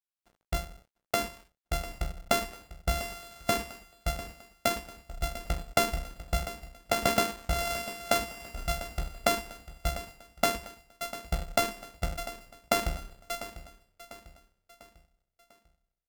Rock beat loop 18 - 1-4 rock and fill - REMIX 1
Made the kick lower in fq and tried to make the drums sound more 60's soul.
remix, drum, soul